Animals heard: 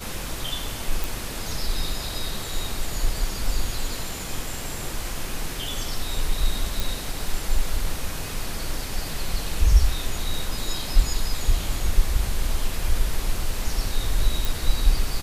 Golden-crowned Kinglet, Mountain Chickadee, Red-breasted Nuthatch, Western Tanager, Yellow-rumped Warbler